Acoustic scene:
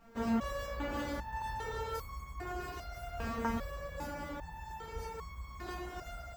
street